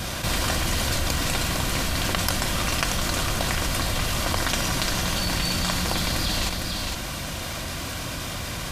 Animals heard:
Black-throated Green Warbler, Ovenbird